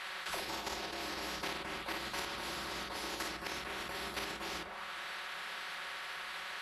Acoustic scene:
restroom